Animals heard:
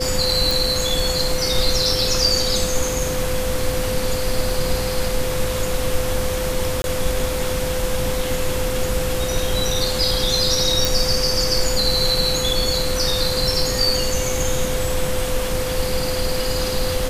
Golden-crowned Kinglet, Hermit Thrush, Pine Warbler, Winter Wren